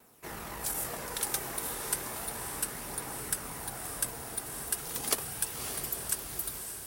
This was recorded on a Marantz PMD620 digital audio recorder using its internal mics. This clip is simply the sounds my car makes while I'm driving it.